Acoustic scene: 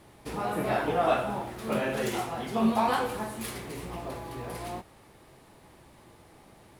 crowded indoor